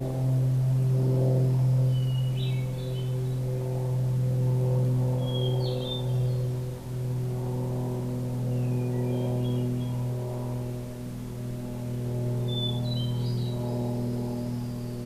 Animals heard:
Hermit Thrush, Orange-crowned Warbler